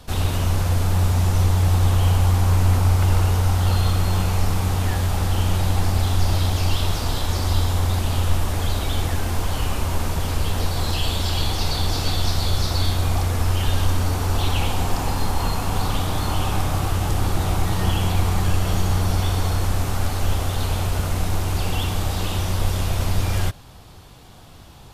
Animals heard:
Black-throated Green Warbler, Dark-eyed Junco, Ovenbird, Red-eyed Vireo